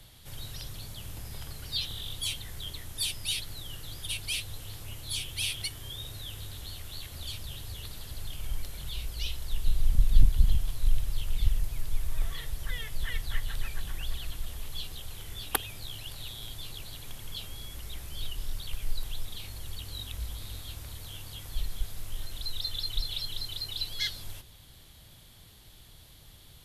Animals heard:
Erckel's Francolin, Eurasian Skylark, Hawaii Amakihi